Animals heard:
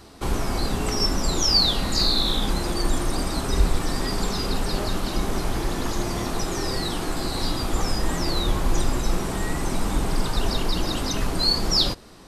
Rufous-collared Sparrow